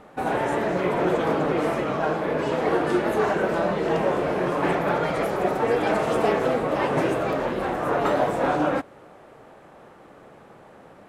Bukarest 2015 Restaurant Terasse mittags MS
A large restaurant terrace in Bukarest, Romania, pedestrian zone, no music, talking, cutlery ...
Air, Ambiance, Open, People, Restaurant, terrace